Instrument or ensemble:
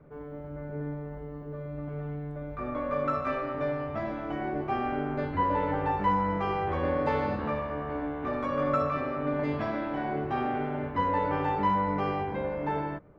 solo piano